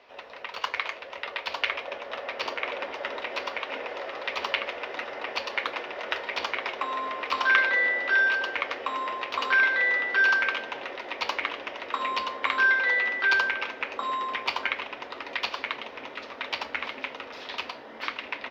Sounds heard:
keyboard typing, phone ringing